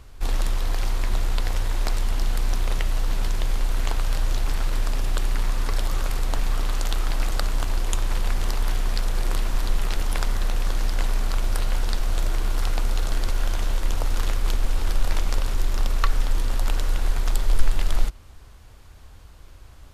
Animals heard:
American Crow